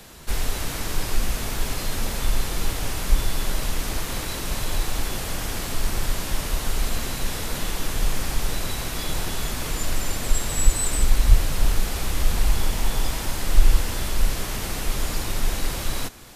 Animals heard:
Golden-crowned Kinglet, Mountain Chickadee